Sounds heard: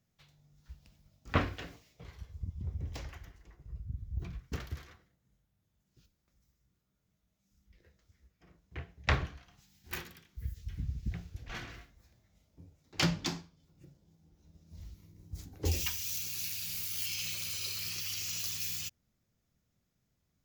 door open close, running water, wardrobe drawer open close